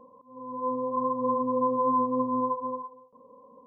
This short sample presents part of recorded voice, edited in Audacity.
It's a single note – C.